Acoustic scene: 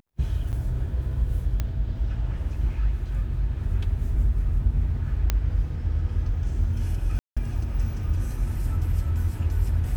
car